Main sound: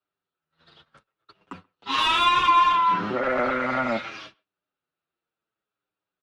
sheep or goat bleat